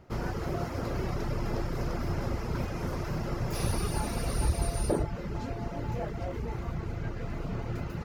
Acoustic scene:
subway